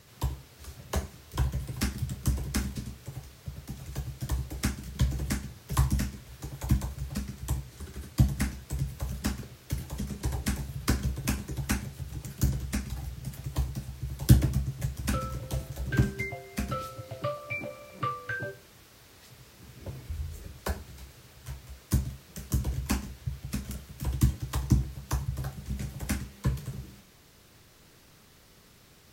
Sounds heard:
keyboard typing, phone ringing